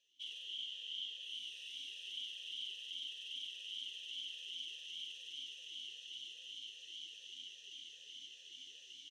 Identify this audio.
This was recorded in 2009 in a forest near Mulu in Sarawak, Malaysia (Borneo island).